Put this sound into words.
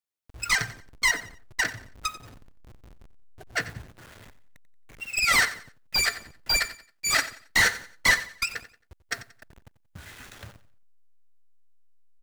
Door Sqeeks 1
This is squeaks from a wooden cabinet door.
Door, Long, Metal, Small, Squeak, Wood